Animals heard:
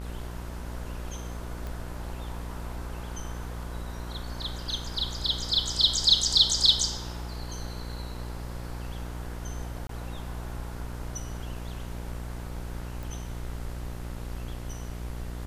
Ovenbird, Red-eyed Vireo, Rose-breasted Grosbeak, Winter Wren